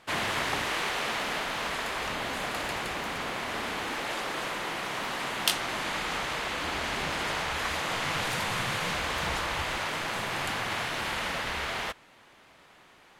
Wind Through Trees 1
Recorded on a windy day in Thrunton woods, Northumberland, UK.
Zoom h2n, recorded near a tree that was falling over and rubbing against other trees.
You can hear:
- Wind
- Wood creaking and Squeaking
- Leaves rustling
windy, creak, rustle, Field-Recording, wood, Northumberland, branches, Thrunton